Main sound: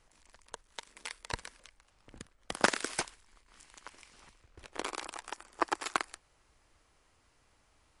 footsteps